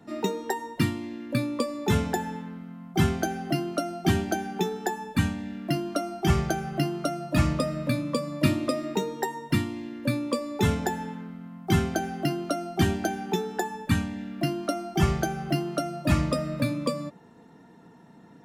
SFX for the game "In search of the fallen star". This is the song that plays during the platforming section.